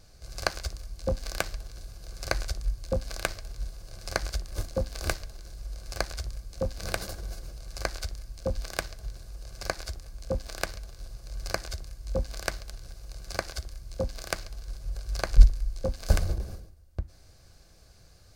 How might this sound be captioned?
RECORD END LOOP
A stereo recording of the end of a record looping with the needle down. Recorded through a floor speaker using
Stereo matched Oktava MC-012 cardioid capsules in an XY Array.
field-recording, sound-effect